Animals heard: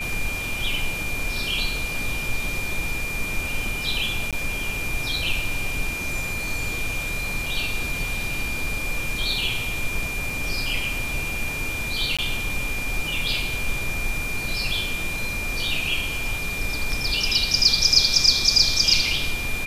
Blackburnian Warbler, Eastern Wood pewee, Ovenbird, Red-eyed Vireo